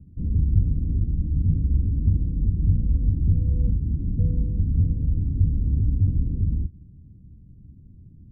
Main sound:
slide rail